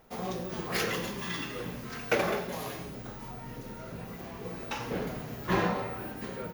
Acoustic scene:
cafe